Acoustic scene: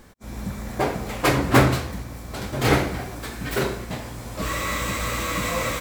cafe